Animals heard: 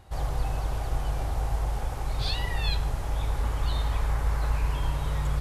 Gray Catbird